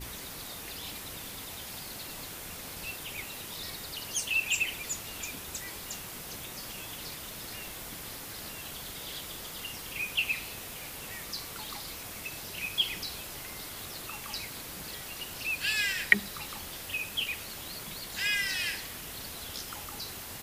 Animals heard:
Common Bulbul, Red-faced Crombec, Speckled Mousebird, White-bellied Go-away-bird